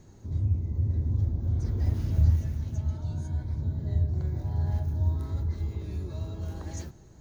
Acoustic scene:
car